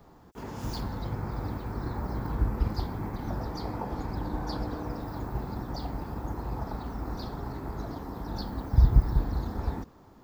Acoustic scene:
park